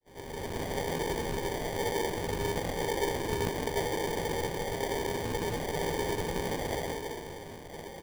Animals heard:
American Robin